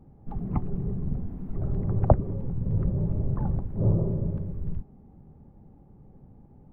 Under Water Breathing
A short out-take of a longer under water recording I made using a condom as a dry-suit for my Zoom H4n recorder.
Recorded while snorkeling in Aqaba, Jordan. There we're a lot of beautiful fish there but unfortunately they didn't make a lot of sounds.
bubbles, field-recording, under-water